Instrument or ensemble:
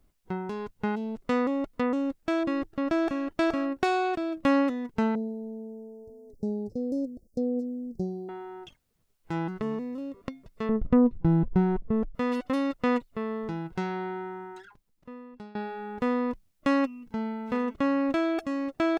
acoustic guitar